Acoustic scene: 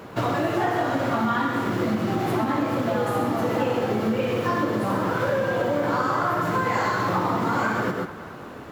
crowded indoor